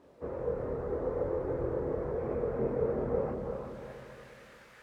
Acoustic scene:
elevator